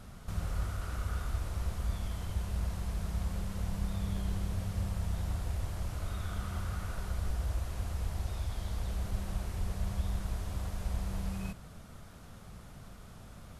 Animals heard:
Blue Jay, unidentified bird